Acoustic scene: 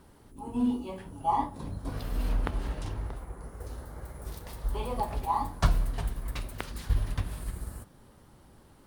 elevator